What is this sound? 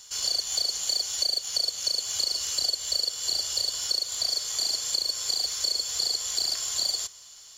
Cricket Uxmal
Cricket at night, sitting on the garden stairs of our hotel in Uxmal, Mexico.
It
has been recorded first from a certain distance, then from very close,
so that one can hear the scratching sound of the wings rubbed at each
other to produce the typical sound.
cricket, insect, field-recording